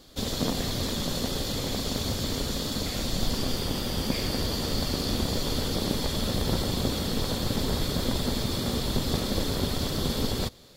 I turned on the gas stove and recorded the flames as they flickered.
fire, gas, stove